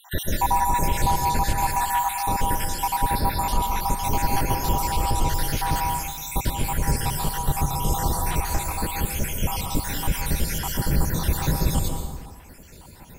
Punch to music triangle.
Recorder: Tascam DR-40.
External mics.
Date: 2014-10-26.
musical, punch, triangle